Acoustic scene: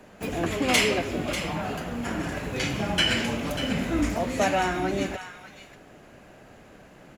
restaurant